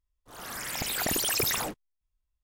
Attack Zound-178
Strange electronic interference from outer space. This sound was created using the Waldorf Attack VSTi within Cubase SX.
soundeffect, electronic